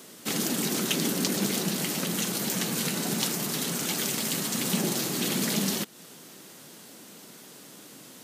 Thunder lighting creeking door and rain splashing recorded on an iphone 4